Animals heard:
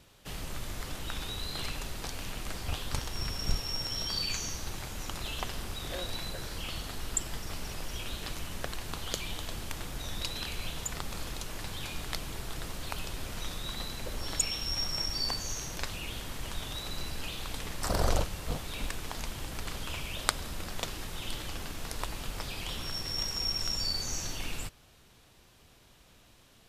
Black-throated Green Warbler, Eastern Wood pewee, Red-eyed Vireo